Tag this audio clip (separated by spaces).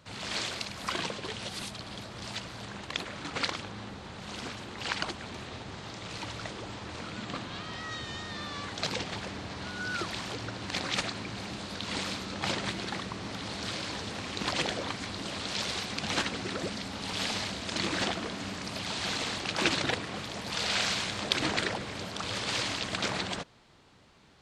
field-recording road-trip summer travel vacation washington-dc